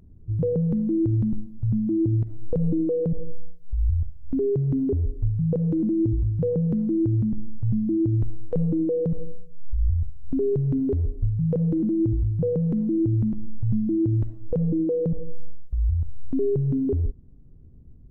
estudos e divertimentos diversos ao pd.